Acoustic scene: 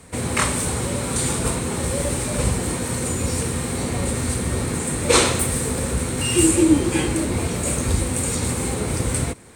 subway station